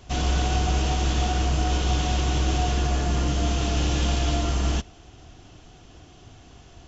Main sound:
fan